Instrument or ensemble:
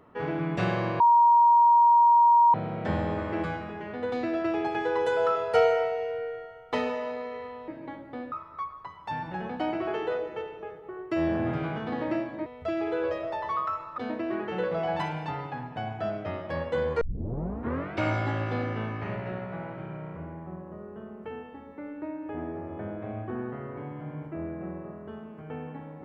solo piano